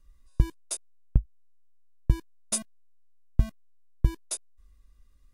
A laid back hip hop beat ready for looping. Mixed with Audacity, deep drum is risset drum from Audacity, tones are generated by Audacity, and hi hat hits are recorder through a midi player. About 120 bmp, but not exactly. The beat isn't exactly on beat, which produces the laid back feeling.